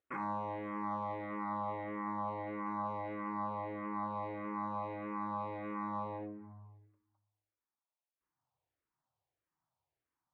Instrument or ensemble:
cello